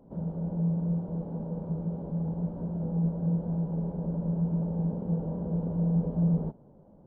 Melodrone multisample 15 - Ice Drone - G#3
1.This sample is part of the “Melodrone multisample 15 - Ice Drone” sample pack. This is a more dark ambiance. Very slowly evolving atmosphere. The pack consists of 7 samples which form a multisample to load into your favorite sampler. The key of the sample is in the name of the sample. These Melodrone multisamples are long samples that can be used without using any looping. They are in fact playable melodic drones. They were created using several audio processing techniques on diverse synth sounds: pitch shifting & bending, delays, reverbs and especially convolution.
ambient, multisample, atmosphere, drone